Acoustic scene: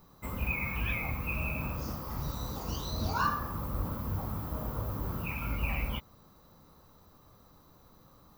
park